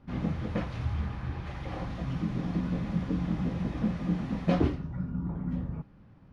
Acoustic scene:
restroom